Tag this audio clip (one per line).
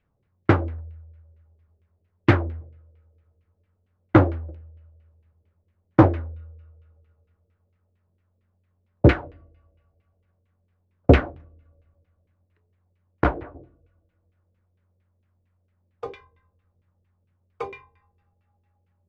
drum
kick
low
misc
snare
tom